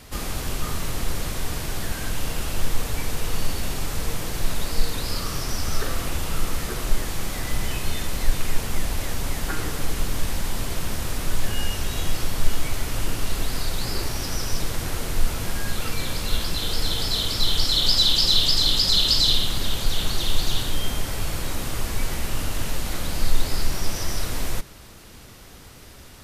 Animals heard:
American Crow, Hermit Thrush, Northern Cardinal, Northern Parula, Ovenbird, Red-winged Blackbird